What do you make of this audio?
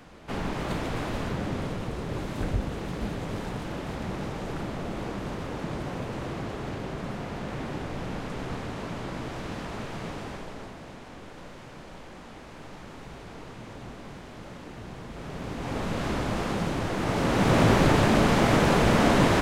Roaring Ocean
Recorded with two stereo mics. An MS rig consisting of a Sennheiser 416 paired with a MKH-30, with this i recorded a distant atmos. I also had a Rode NT4 for a closer perspective. I synced up the two tracks and mixed using Reaper.